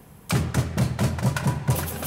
thats some recordings lady txell did of his percussion band "La Band Sambant". i edited it and cut some loops (not perfect i know) and samples. id like to say sorry for being that bad at naming files and also for recognizing the instruments.
anyway, amazing sounds for making music and very clear recording!!! enjoy...